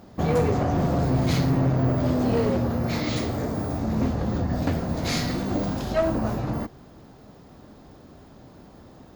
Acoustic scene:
bus